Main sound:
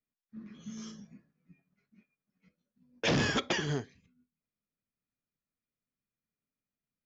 cough